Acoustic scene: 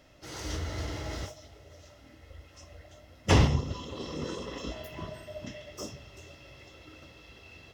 subway